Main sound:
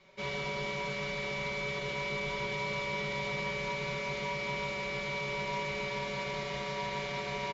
pump